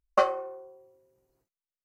Metal Timbale left open 032
home, god, kit, trash, garage, real, conga, timbale, drum, record